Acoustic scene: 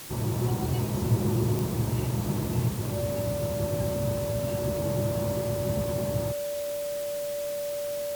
car